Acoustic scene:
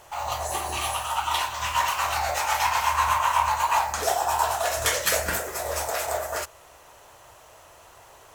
restroom